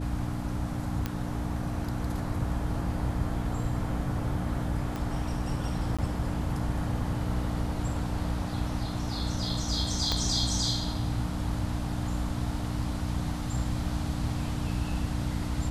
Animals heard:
Black-capped Chickadee, Hairy Woodpecker, Ovenbird